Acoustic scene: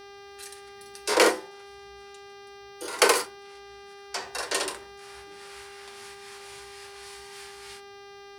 kitchen